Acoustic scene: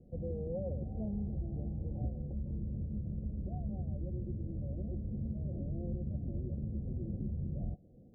car